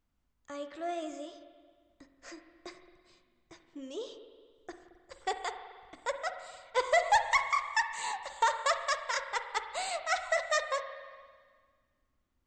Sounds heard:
laughter, human voice